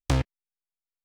Synth Bass 017
A collection of Samples, sampled from the Nord Lead.
bass, lead, nord, synth